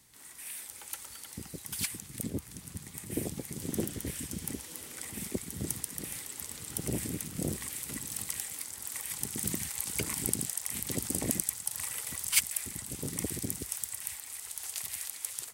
Bike On Grass OS
Mountain-Bike Pedalling Grass
Grass, Mountain-Bike, Pedalling